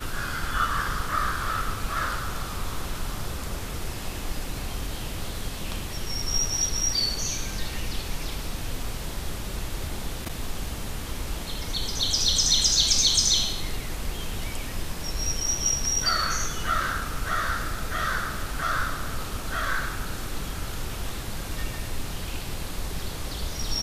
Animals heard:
American Crow, Black-throated Green Warbler, Ovenbird, Red-eyed Vireo, Rose-breasted Grosbeak, Wood Thrush